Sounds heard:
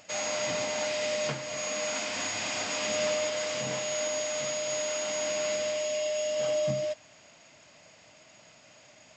vacuum cleaner